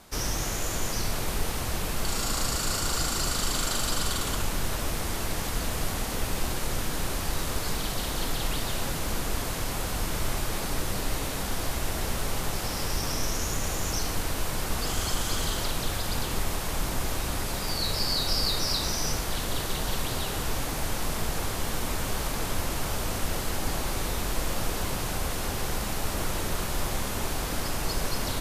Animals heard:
Black-throated Blue Warbler, Northern Parula, Northern Waterthrush, Red Squirrel